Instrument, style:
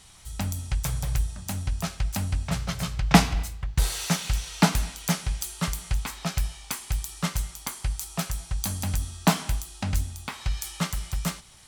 drum kit, jazz